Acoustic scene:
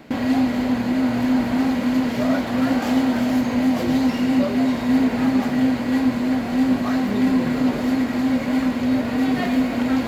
cafe